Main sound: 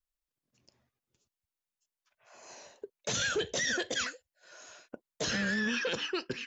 cough